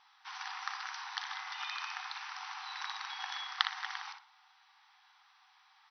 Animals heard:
Black-capped Chickadee, Nashville Warbler, Wood Thrush